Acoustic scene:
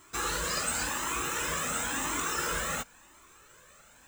park